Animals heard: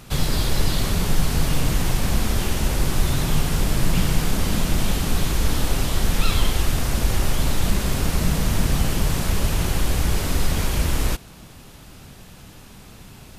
Ovenbird, Yellow-bellied Sapsucker